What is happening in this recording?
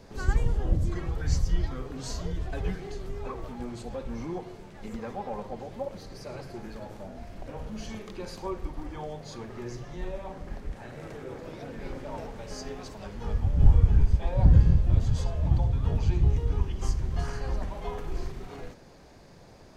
streets of montpellier 001
"field recording" at Montpellier
field-recording, street, montpellier